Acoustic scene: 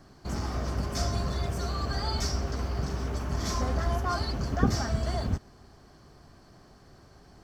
street